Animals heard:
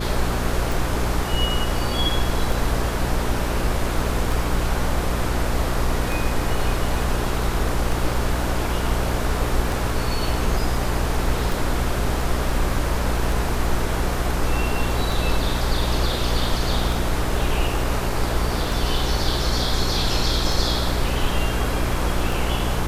Hermit Thrush, Ovenbird, Red-eyed Vireo